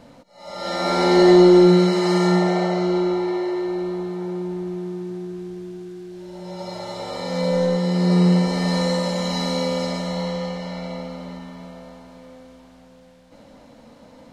cYmbal Swells Royer-017
i was demoing the new Digital Performer 10.1 with a Royer R-10 pair in Blumlein array but wanted to check out one of the ribbons because it possibly sounded blown so i went ahead not bothering to create a new mono file. the mic was tracked through a Yamaha mixer into Digital Performer via a MOTU 624. i have various cymbals including a Paiste hi-hat and a Zildjian ride which i bowed or scraped. there is an occasional tiny bit of noise from the hard drive, sorry. it has the hiccups.
some of these have an effect or two like a flange on one or more and a bit of delay but mostly you just hear the marvelous and VERY INTERESTING cymbals!
all in my apartment in NYC.
cymbal-swell, ribbon-mic, Royer